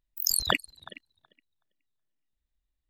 Hello world chirp!
A home-made chirp, just to say hello.
soundeffect, digital, laser, chirp, electronic, experimental, sci-fi